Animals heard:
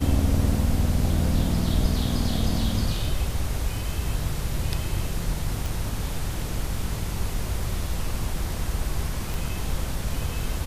Ovenbird, Red-breasted Nuthatch